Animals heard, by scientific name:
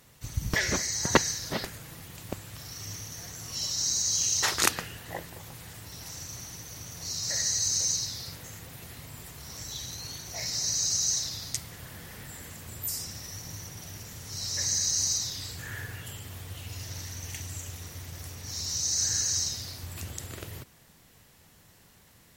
Magicicada cassini